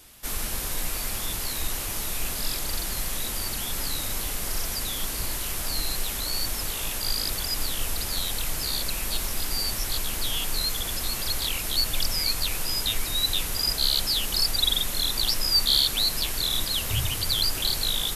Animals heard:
Eurasian Skylark